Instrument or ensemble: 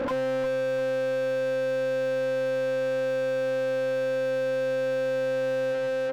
renaissance organ